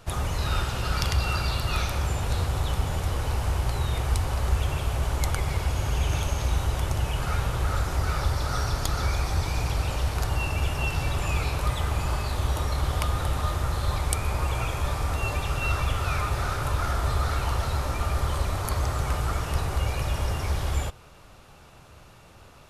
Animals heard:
American Crow, Baltimore Oriole, Canada Goose, Downy Woodpecker, Gray Catbird, Red-winged Blackbird, Song Sparrow, Swamp Sparrow, Tufted Titmouse